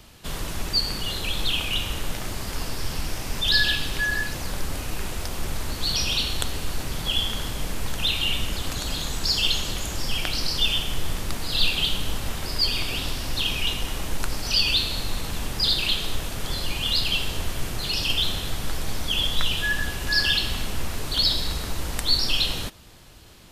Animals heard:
Black-and-white Warbler, Blue Jay, Chestnut-sided Warbler, Red-eyed Vireo